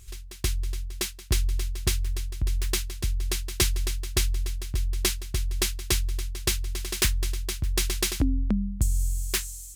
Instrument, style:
drum kit, rock